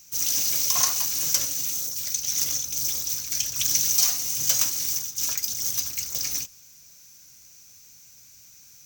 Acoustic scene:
kitchen